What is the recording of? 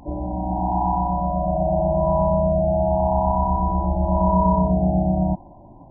This sample is part of the "SineDrones" sample pack. 2 minutes of pure ambient sine wave. Quite dissonant harmony sweeps.